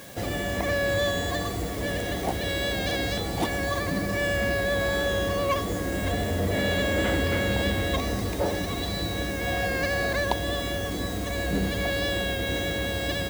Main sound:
mosquito